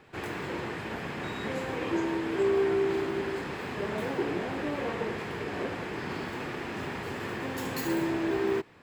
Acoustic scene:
subway station